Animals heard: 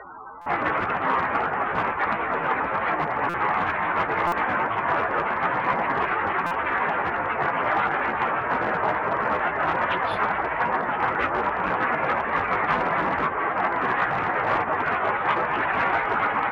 Song Sparrow